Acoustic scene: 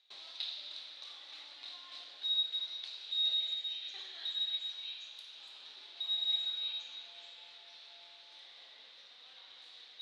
subway station